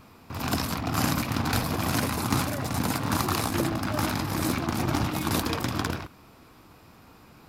walking and dragging the suitcase down to sidewalk
suitcase, sidewalk, walking